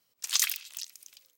blood squirt gob splash sponge
blood, gob, splash, sponge, squirt